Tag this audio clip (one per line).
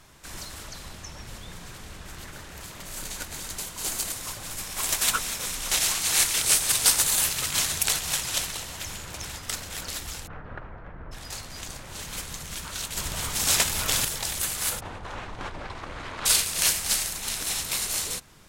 dogs
forrest
jarama
leaf
madrid
river
run
spring
water